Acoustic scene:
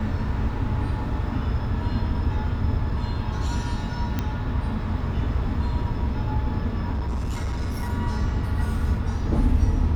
bus